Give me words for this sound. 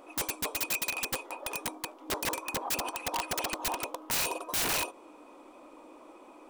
tab as can shakes